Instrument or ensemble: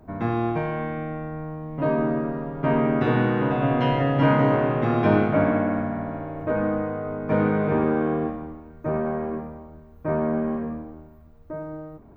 solo piano